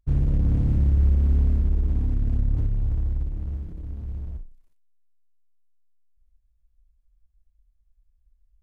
Cherno Alpha Distortion
Alpha, blume, Cherno, Distortion, electronic, felix, horn, Jaeger, mechanical, pacific-rim